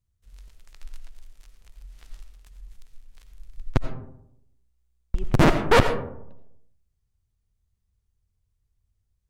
various sounds of a record player
The record trying to play while the needle protector is down.The sound of the needle being dropped.A quick old sounding bit of music.Another version of a roecrd scratch.